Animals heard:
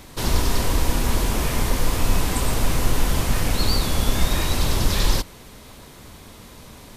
Chipping Sparrow, Eastern Wood pewee, Red-breasted Nuthatch